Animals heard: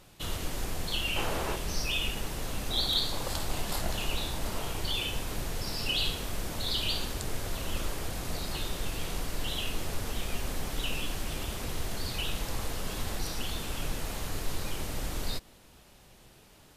Red-eyed Vireo